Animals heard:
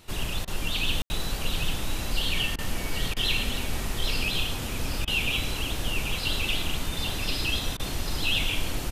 Eastern Wood pewee, Hermit Thrush, Red-eyed Vireo